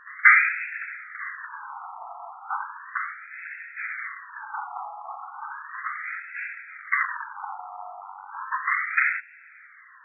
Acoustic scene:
cafe